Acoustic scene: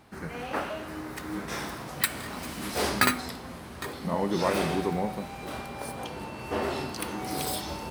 restaurant